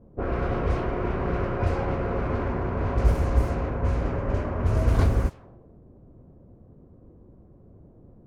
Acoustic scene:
subway